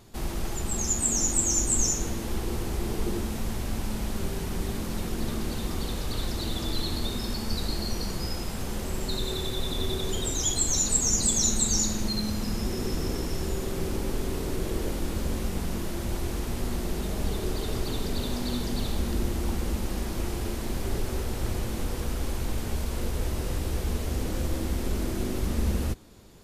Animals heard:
Black-and-white Warbler, Ovenbird, Winter Wren